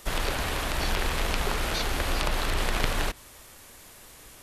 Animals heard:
Hawaii Amakihi